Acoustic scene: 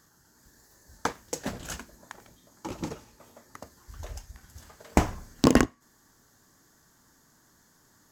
kitchen